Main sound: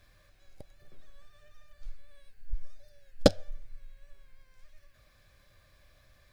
mosquito